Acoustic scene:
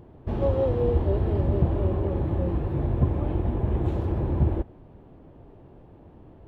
car